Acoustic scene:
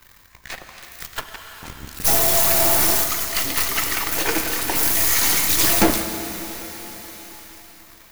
kitchen